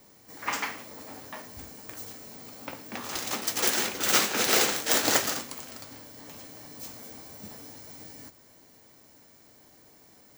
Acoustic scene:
kitchen